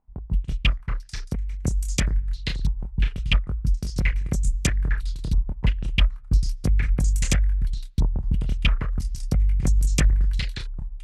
Don Gorgon (Drums)
Don Gorgon F 90.00bpm (Drums)
Rasta, Reggae, Roots